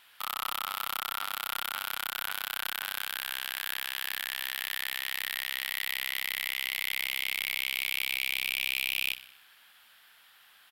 VIRAL FX 01 - C1 - SAW FILTER SWEEP plus REVERB BURST
Created with RGC Z3TA+ VSTi within Cubase 5. Noisy effect with very slow filter sweep followed by a heavily reverb noise burst. The name of the key played on the keyboard is going from C1 till C6 and is in the name of the file.
sci-fi, noise, effect, fx